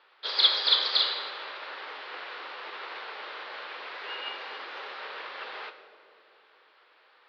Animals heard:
Blackburnian Warbler, Ovenbird, Wood Thrush